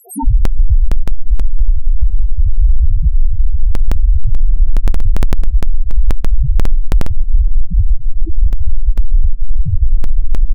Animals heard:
Golden-crowned Kinglet